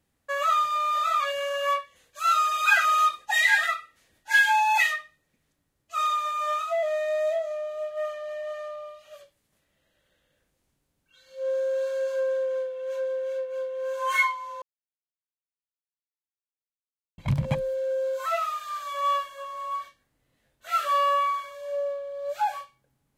Japan Asian Flute Friend-Improv Small Room
My friend performing some beautiful sounds with an Asian (I believe) flute, have to ask her which flute exactly. You'll hear wind noise, tones and overblowing.
Recorded with Zoom H2n MS-Stereo.
east, ritual, instrument, improvisation, harmonics, buddhist, Japan, meditation, improvised, jam, Asian, flute, ritualistic, Japanese, eastern, ancient, ethno, traditional, extended-technique, spiritual, overtones, music, folklore, woodwind, improv, zen, asia, bamboo